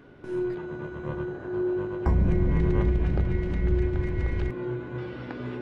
strings violin slow sample